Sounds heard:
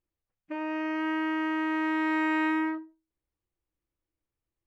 wind instrument and woodwind instrument, musical instrument, music